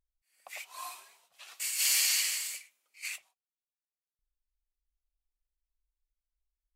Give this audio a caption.
Bicycle Pump - Plastic - Medium Release 03
A bicycle pump recorded with a Zoom H6 and a Beyerdynamic MC740.